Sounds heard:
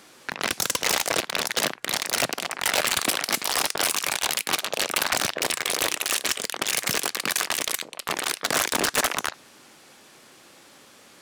crumpling and crinkling